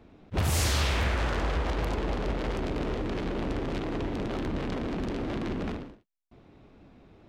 Turbojet engine afterburner.
afterburner, fighter, plane, turbojet, airplane, jet, aircraft, engine